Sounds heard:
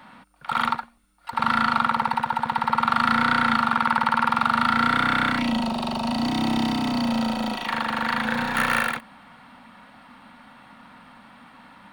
mechanisms